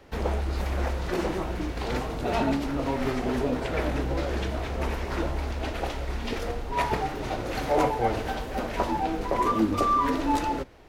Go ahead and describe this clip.
at the castle
On the way up to the Quedlinburg castle-hill a bloke was playing the flute. Felt just right. PCM-D50 inside mics.
castle, church, fieldrecording, flute, harz, quedlinburg